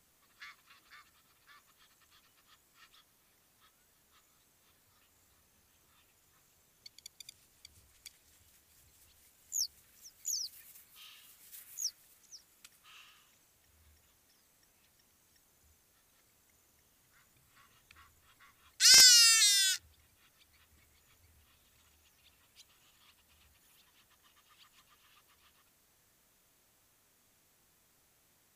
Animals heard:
Egyptian Goose, Hadada Ibis, Long-toed Lapwing, Western Yellow Wagtail